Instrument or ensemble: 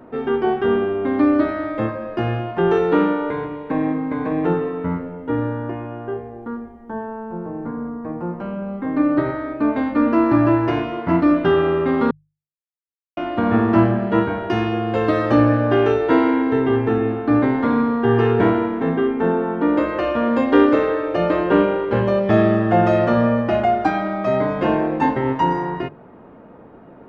solo piano